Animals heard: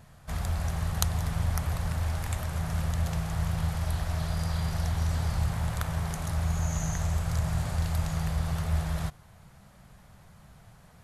Blue-winged Warbler, Brown-headed Cowbird